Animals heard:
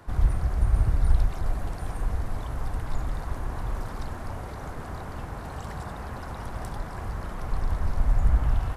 Tufted Titmouse